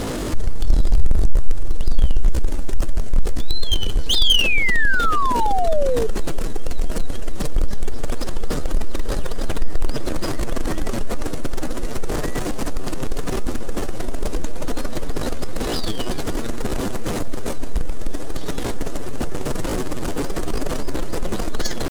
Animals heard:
Hawaii Amakihi